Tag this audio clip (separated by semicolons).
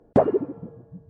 Effect; Kick; FX; Synth; BASS; Studio; DEEP; Sound; ONE-SHOT; One; Dub; wobble; Percussion; Special; Shot; Sequence; FAT; Drum; sample